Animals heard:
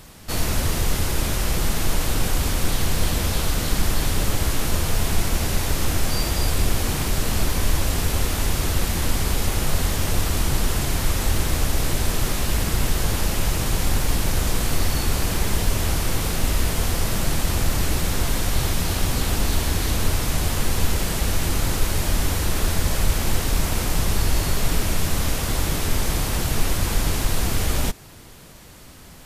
Black-throated Green Warbler, Ovenbird